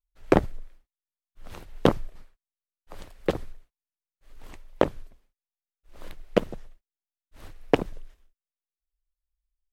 Footsteps Mountain Boots Rock Jump Sequence Mono
Footsteps, Jump and Land on Rock (x6) - Mountain Boots.
Gear : Rode NTG4+